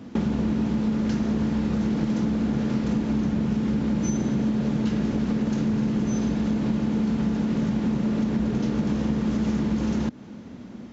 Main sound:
fan